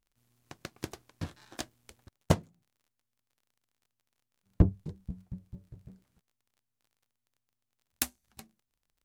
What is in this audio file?
Percussive sequence interrupted by a balloon blowing up, squeaks, letting air out; hisses and thick streams, tying the balloon off, bouncing the balloon, general balloon noise.
air, balloon, balloon-blowing, bouncing, hiss, percussive, squeak, stream, tying